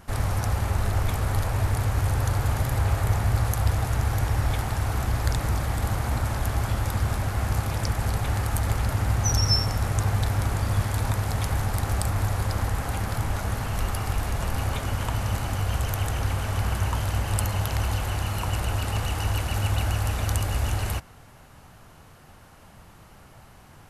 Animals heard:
Northern Flicker, Red-winged Blackbird